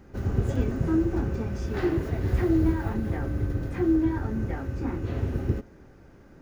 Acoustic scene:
subway